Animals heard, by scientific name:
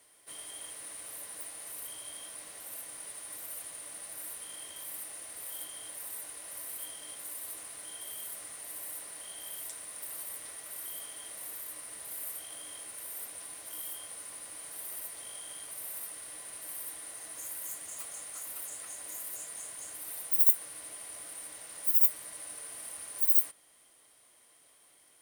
Platycleis grisea